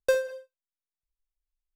Beep 06 strong 2015-06-22
a sound for a user interface in a game
beep, click, game, user-interface, videogam